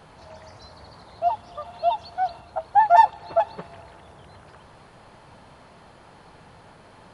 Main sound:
bird chirp